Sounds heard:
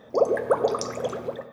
water, liquid